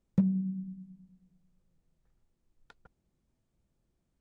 Plasticwaterjug hit
Plastic water jug hit, recording live sample with finger strike
hit percussion drum echo live-sample rhythm percussive percs drum water-drum wood water-hit plastic
drum, echo, hit, live-sample, percs, percussion, percussive, plastic, rhythm, water-drum, water-hit, wood